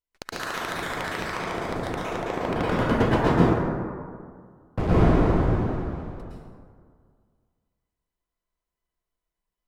Sub 37 Run and Explode
By far, the best homegrown weird sound I can say I'm proud of. Like an Atari blowing up.
Abstract, Experimental, Loop, Percussion